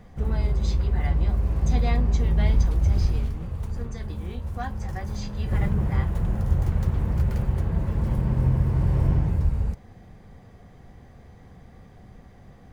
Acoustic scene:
bus